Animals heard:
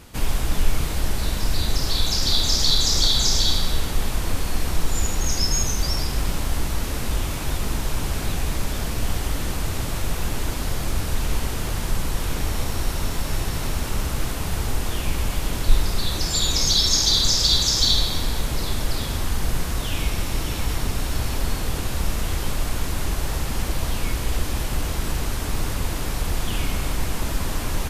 Brown Creeper, Dark-eyed Junco, Ovenbird, Veery